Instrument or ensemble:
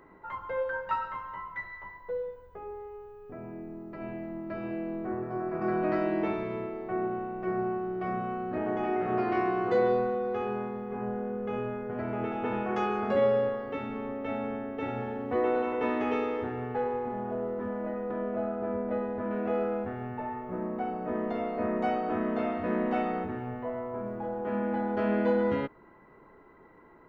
solo piano